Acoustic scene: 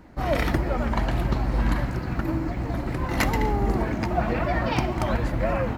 park